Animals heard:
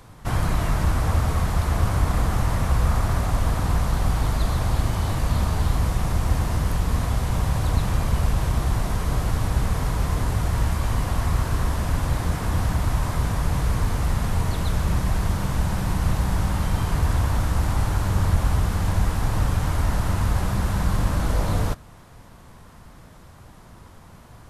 American Goldfinch